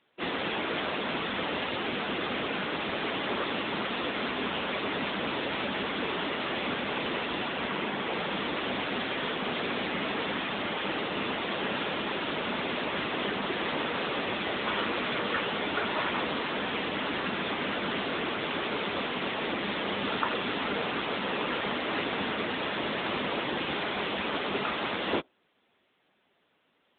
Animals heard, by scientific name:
Chorthippus mollis